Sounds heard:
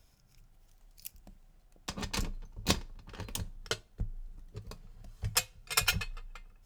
keys jangling, domestic sounds and home sounds